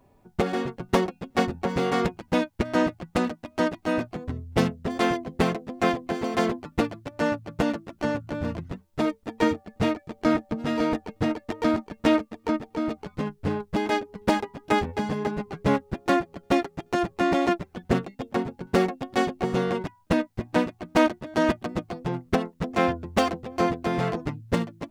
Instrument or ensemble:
acoustic guitar